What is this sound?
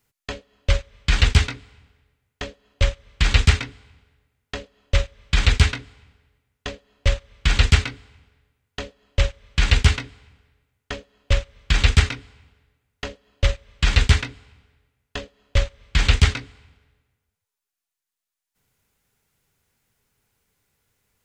self made drum loop 3
loop, rhythm